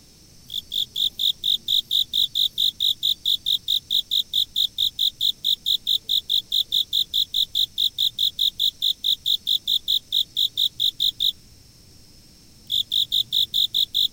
autumn insects2
autumn, fall, field-recording, forest, insects, japan, japanese, nature